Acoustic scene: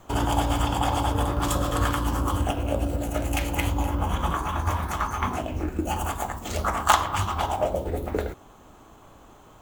restroom